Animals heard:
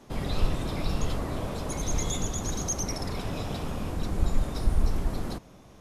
Common Grackle, Downy Woodpecker, Red-winged Blackbird